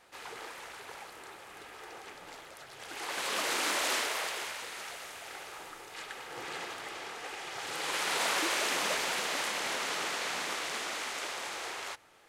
soft waves splashing on a sandy beach inside an inlet. Shure WL183 mics, Fel preamp, Olympus LS10 recorder. Recorded at Ensenada Grande, Isla Partida (Baja California S, Mexico)